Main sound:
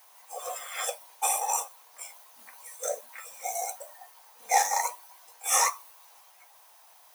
throat clearing